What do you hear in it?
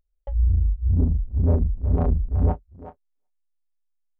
bass flappy
electronic, bass, loop, electro, synth, house, techno, rave, 120bpm, club, trance, dance, progression, bassline